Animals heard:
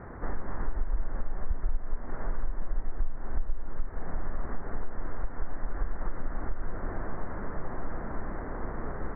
Black-throated Green Warbler